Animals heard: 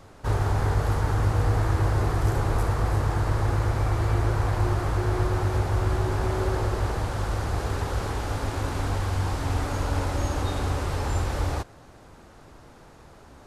Song Sparrow